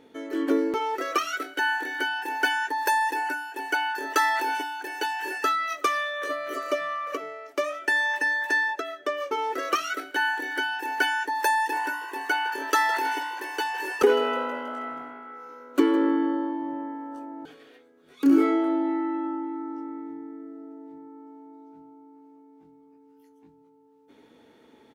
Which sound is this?
Sketch of a Seafaring Influenced Mandolin. I'll help promote if you send a link.
cape, chanty, coastal, cod, folk, mandolin, sea, shanty, sketch, whaling